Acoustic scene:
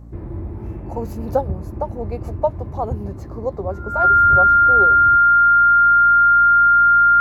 car